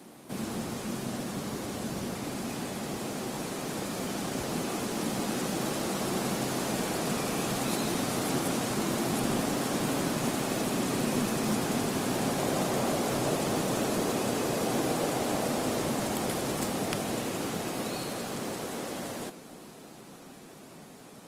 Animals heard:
Eastern Phoebe